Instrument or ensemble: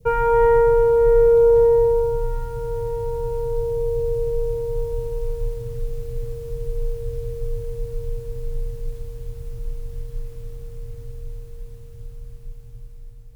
grand piano